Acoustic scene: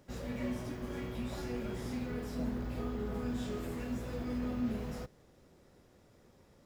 cafe